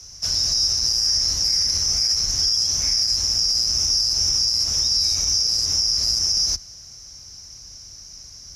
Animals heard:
Gray Antbird, Hauxwell's Thrush, Piratic Flycatcher, Screaming Piha